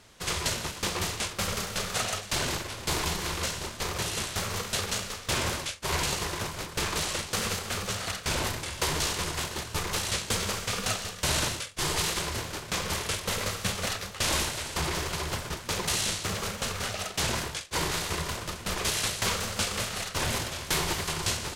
AntonMachines perc loop
240bpm 4/4 percussion loop derived from Anton's excellent "Gritty Machines" sample pack. Used Metasynth and selected a preset pattern.
industrial, beats, motors, 240, 4-4, motor, metasynth, machines, industry, gritty, synthesized, loop, machine, percussion, anton, 240bpm